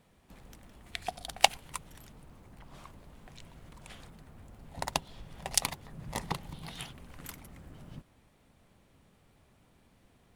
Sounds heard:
dog, domestic animals and pets, animal